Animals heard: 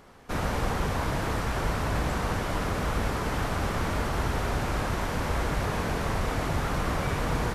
Yellow-backed Oriole